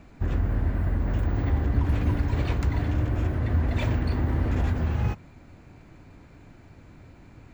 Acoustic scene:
bus